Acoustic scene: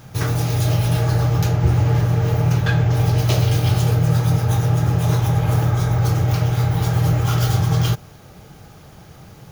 restroom